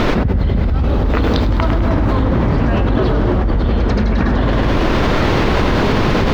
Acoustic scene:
park